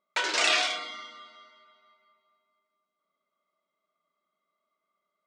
Sample of marimba resonance pipes stroked by various mallets and sticks.